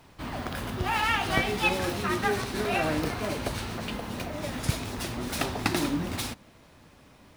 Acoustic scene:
park